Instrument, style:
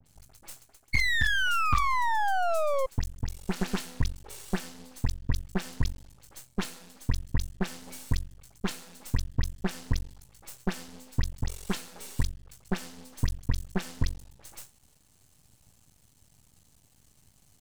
drum kit, funk